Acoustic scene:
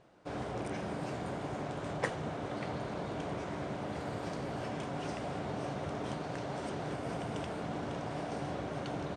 park